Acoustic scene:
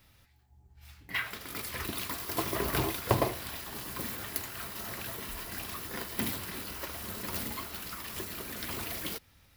kitchen